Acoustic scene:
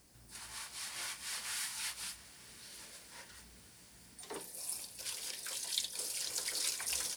kitchen